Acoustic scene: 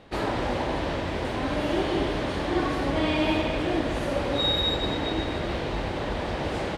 subway station